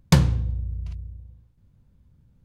A low pitched, lo-fi, very fat sounding drum kit perfect for funk, hip-hop or experimental compositions.
funky, phat, stereo, lo-fi, drums, drum